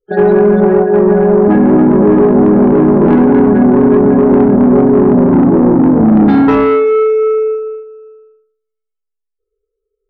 Startup music like a console of some type. Inspired by the unused Xbox One startup that is very relaxing but unfortunately it was scrapped.